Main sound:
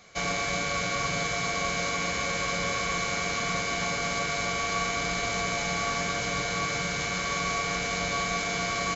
pump